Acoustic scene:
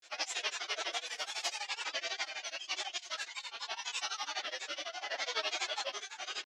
restaurant